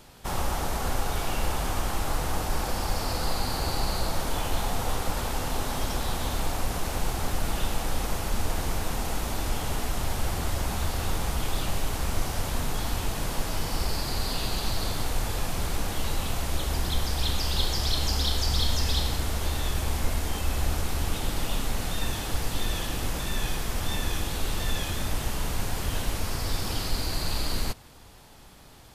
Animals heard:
Ovenbird, Pine Warbler, Red-breasted Nuthatch, Red-eyed Vireo